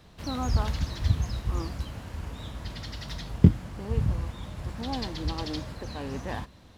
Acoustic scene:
park